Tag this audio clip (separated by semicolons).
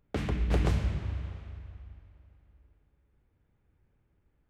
achievement; celebrate; complete; epic; fantasy; fear; frightening; frightful; game; gamedev; gamedeveloping; games; gaming; horror; indiedev; indiegamedev; jingle; rpg; scary; sfx; terrifying; video-game; videogames; win